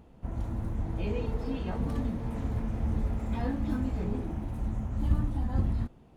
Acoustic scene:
bus